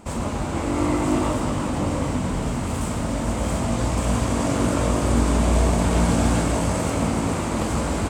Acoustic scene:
street